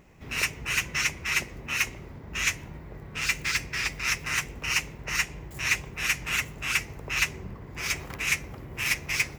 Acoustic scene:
park